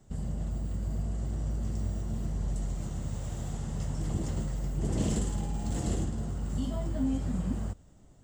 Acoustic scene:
bus